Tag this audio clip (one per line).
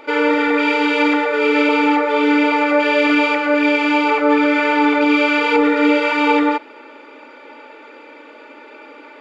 ambience
ambient
atmosphere
background
background-sound
cinematic
dark
deep
drama
dramatic
drone
film
hollywood
horror
mood
movie
music
pad
scary
sci-fi
sfx
soundeffect
soundscape
space
spooky
suspense
thiller
thrill
trailer